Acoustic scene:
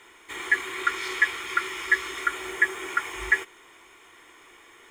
car